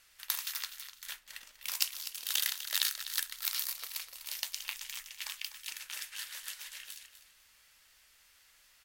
A plastic cup smashed. Recorded with a R09 stereo recorder
smash, kitchen